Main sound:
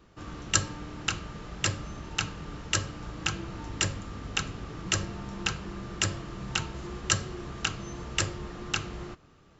valve